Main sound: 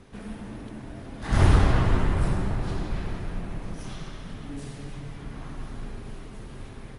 singing